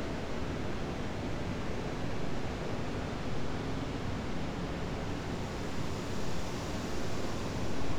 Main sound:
fan